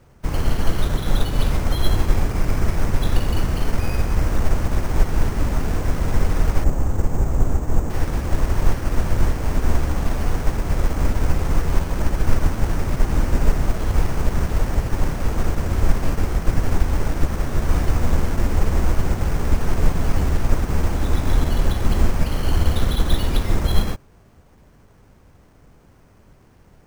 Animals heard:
Winter Wren